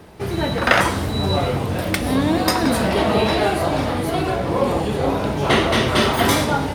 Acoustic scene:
restaurant